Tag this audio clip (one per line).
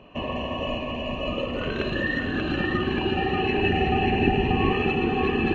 fx
singing
stone